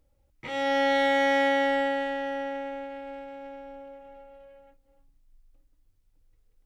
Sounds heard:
bowed string instrument, musical instrument, music